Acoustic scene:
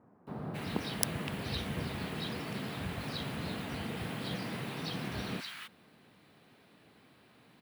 park